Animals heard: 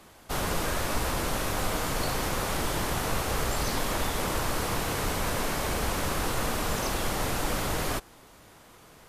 Mountain Chickadee